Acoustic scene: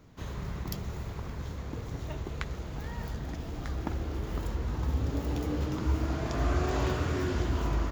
street